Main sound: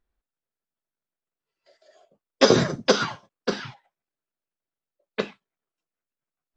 cough